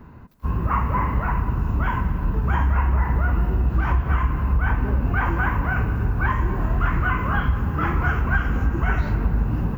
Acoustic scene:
park